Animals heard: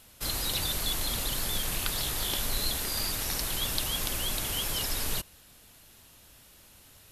Eurasian Skylark